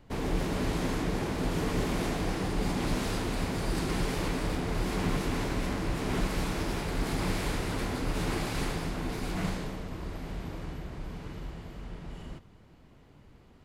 NYC street Franklin and W. Broadway subway sounds from street grate
Field recording standing over the grate above a subway, at W. Broadway & Franklin Street in Manhattan.
field-recording, New-York-City, NYC, street, subway, traffic